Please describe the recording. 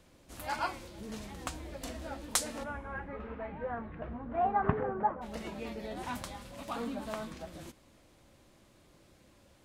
village crowd active corner voices preparing fire to cook and banging pots and pans Putti, Uganda, Africa 2016
active, Africa, crowd, people, Uganda, village